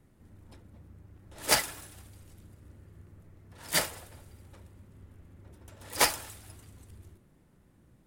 fence Yank
Alternating tug and push on a metal fence, a section about 5x5ft.
chains, chain-link, metal-fence, metal